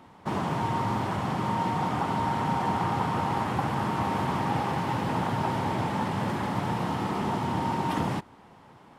DC TUNNEL
Traffic tunnel in Washington, DC.
traffic, ambience, tunnel, street, cars, noise, dc, field-recording, city